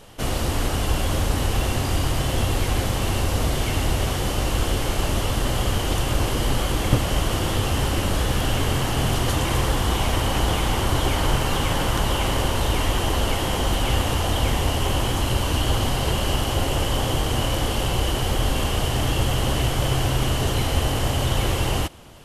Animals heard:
Northern Cardinal